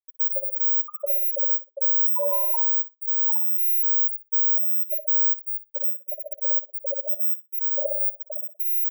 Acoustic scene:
cafe